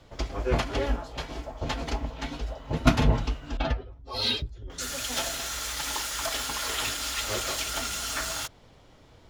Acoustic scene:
kitchen